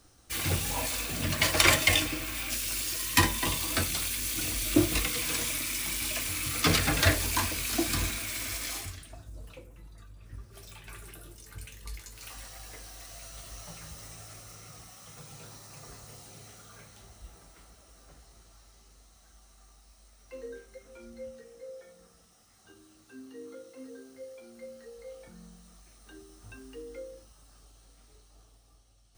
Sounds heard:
cutlery dishes, phone ringing, running water